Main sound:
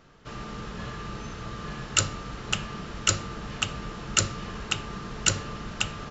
valve